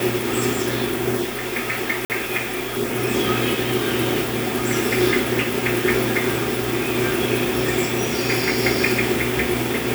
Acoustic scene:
park